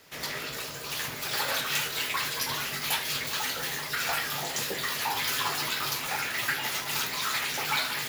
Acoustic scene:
restroom